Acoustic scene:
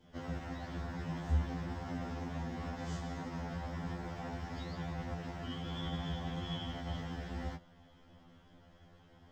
residential area